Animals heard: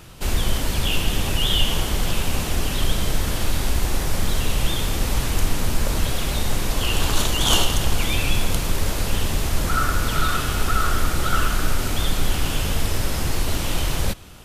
American Crow, Blue-headed Vireo, Red-eyed Vireo, Scarlet Tanager